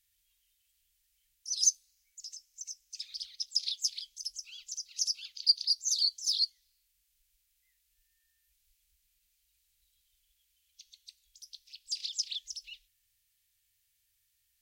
Västäräkki, laulu, kevät / A white wagtail singing, twittering in the spring on a rock
Västäräkki laulaa, visertää kivellä.
Paikka/Place: Suomi / Finland / Lohja, Retlahti
Aika/Date: 26.04.2000
Birdsong, Birds, Twitter, Bird, Yleisradio, Nature, Linnunlaulu, Soundfx, Lintu, Field-Recording, Finnish-Broadcasting-Company, Yle, Viserrys, Suomi, Spring, Wagtail, Linnut, Tehosteet, Luonto, Finland